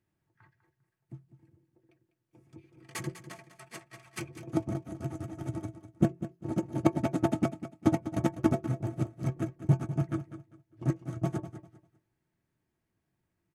delphis BASS STRING 2
Selfmade tools where the microphone is placed into it. Mics Studio Projects S4 and RAMSA S1 (Panasonic). Record direct into Cubase4 with vst3 GATE, COMPRESSOR and LIMITER. Samples are not edit. Used pvc pipes, guitar strings, balloon, rubber, spring etc.
c4, delphi, pipe, pipes, rubber, s1, spring, string